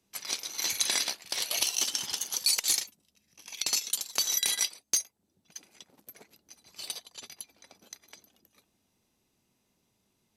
Glass remnants 02
Sifting through shattered glass. Field recorded and filtered through Sound Forge to remove unwanted noise.
break-glass, broken-glass, glass, Glass-break, glass-broken, glass-shatter, shatter, shatter-glass